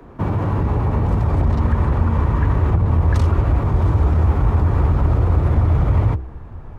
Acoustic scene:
car